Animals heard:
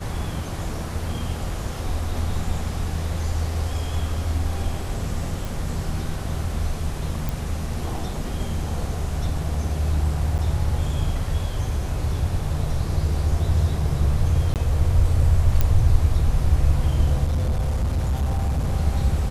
Black-capped Chickadee, Blue Jay